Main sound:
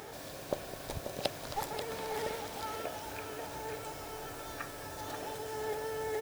mosquito